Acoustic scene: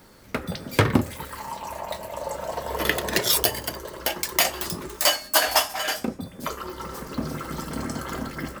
kitchen